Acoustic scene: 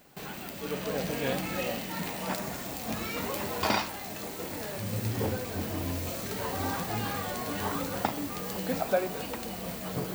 restaurant